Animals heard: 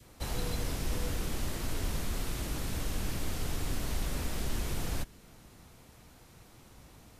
Yellow-rumped Warbler